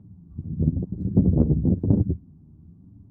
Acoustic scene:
residential area